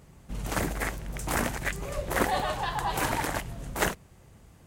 SonicSnaps HD Heidi&Hetty Leaves
This is a sonic snap of leaves crunching recorded by Heidi and Hetty at Humphry Davy School Penzance
cityrings, heidi, hetty, humphry-davy, leaves, snap, sonic, UK